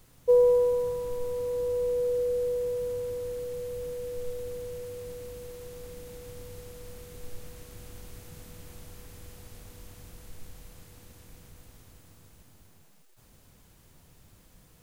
upright choiseul piano multisample recorded using zoom H4n
piano, multisample, choiseul, upright